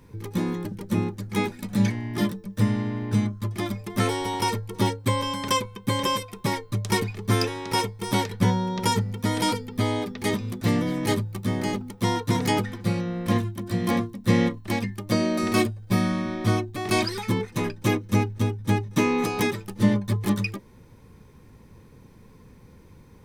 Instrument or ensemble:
acoustic guitar